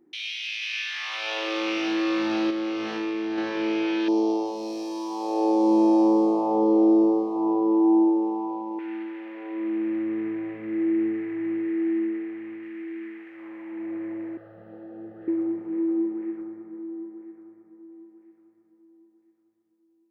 feedback ef 16
A sample I made using my Fender Strat heavily processed using reverb, phase, and filter. A nice sound I think - could have lots of uses, perhaps as an intro or a fill.
electro, feedback, guitar, music, noise, processed, rock